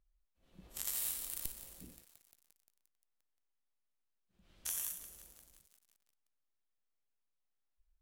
Extinguishing a candle.